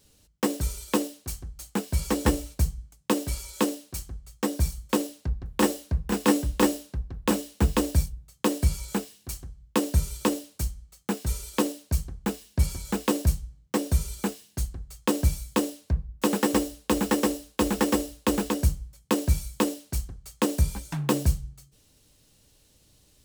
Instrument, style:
drum kit, afrobeat